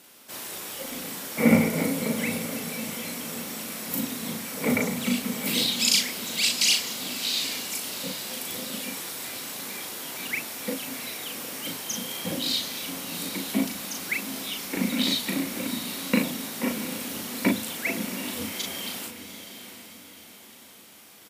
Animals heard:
Fork-tailed Drongo, White-browed Sparrow-Weaver